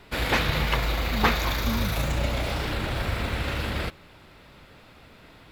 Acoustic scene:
residential area